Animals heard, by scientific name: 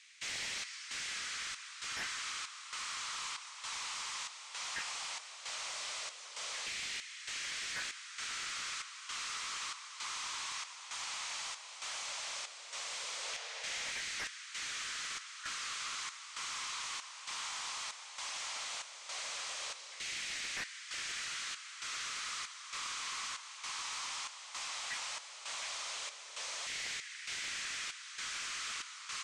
Boana bischoffi